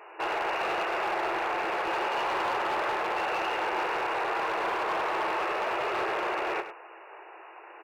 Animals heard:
Red-eyed Vireo